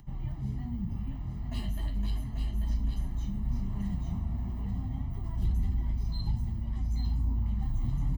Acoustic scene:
bus